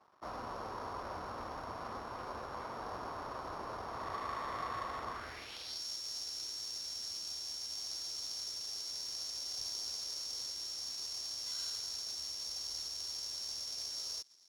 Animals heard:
Red-bellied Woodpecker, unidentified bird